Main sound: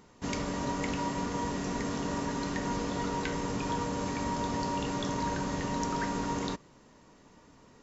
pump